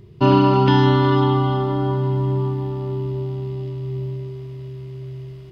chordal meandering 1
some chords with an impulse response from a pcm 70 reverb
chords, guitar, ambient